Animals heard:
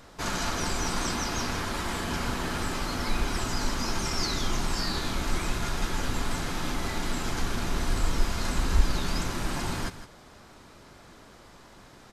Rufous-collared Sparrow, Yellow-faced Grassquit, unidentified bird